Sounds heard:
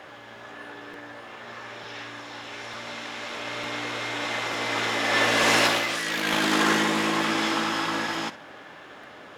engine